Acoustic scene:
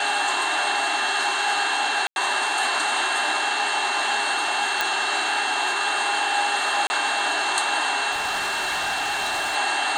subway